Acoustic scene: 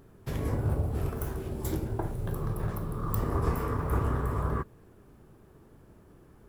elevator